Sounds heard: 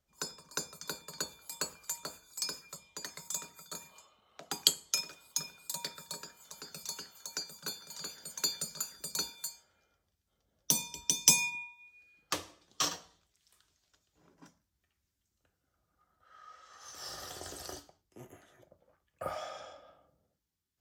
cutlery dishes